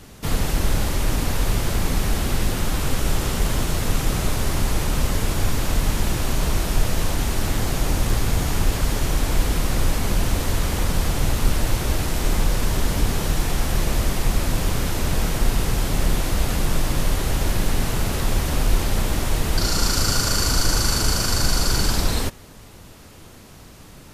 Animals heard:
Red Squirrel